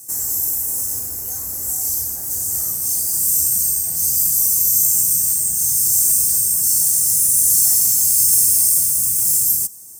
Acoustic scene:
subway